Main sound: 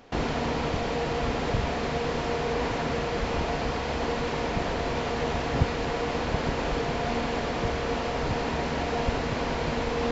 fan